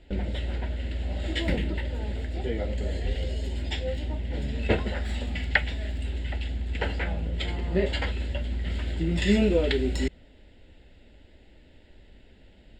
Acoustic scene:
restaurant